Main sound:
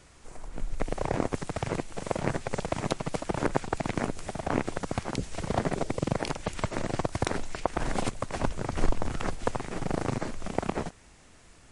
footsteps